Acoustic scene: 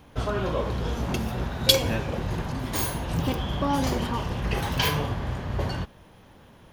restaurant